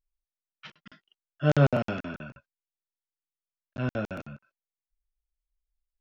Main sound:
sigh